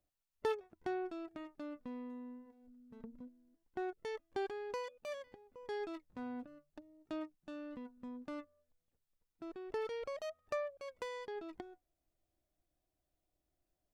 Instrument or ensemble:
acoustic guitar